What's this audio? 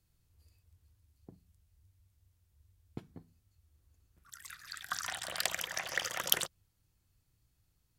Indoor Wine Glasses Pour Water
Water (or wine) being poured into wine glasses.
effect, foley, glass, indoor, kitchen, sfx, sound, sounddesign, utensils, water, wine